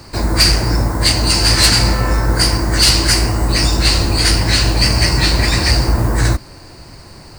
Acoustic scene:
park